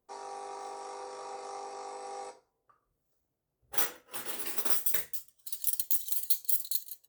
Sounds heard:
coffee machine, cutlery dishes